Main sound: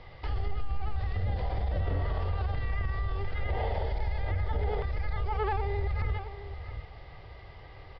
mosquito